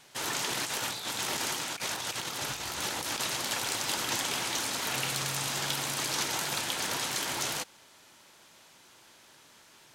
This is a recording right next to water falling into a bucket while its raining.
I have a second recording of it been recorded at about 5 feet away that is also uploaded. Enjoy.